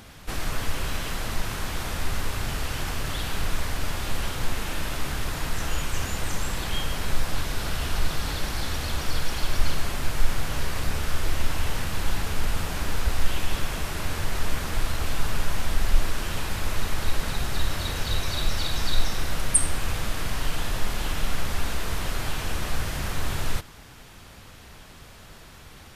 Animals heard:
Blackburnian Warbler, Ovenbird, Unknown